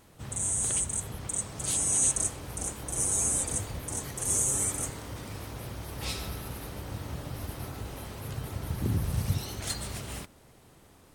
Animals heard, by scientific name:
Atrapsalta corticina